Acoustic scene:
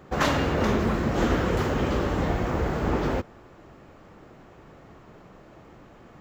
crowded indoor